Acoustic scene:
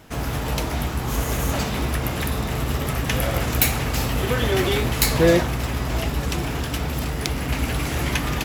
crowded indoor